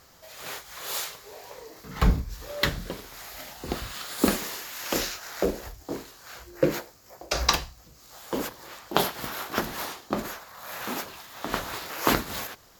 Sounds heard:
door open close, footsteps